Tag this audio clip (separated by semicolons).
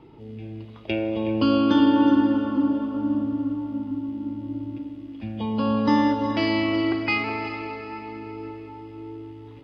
ambient; chords